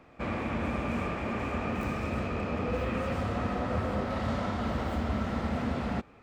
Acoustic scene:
subway station